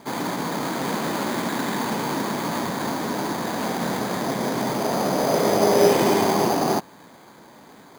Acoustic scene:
street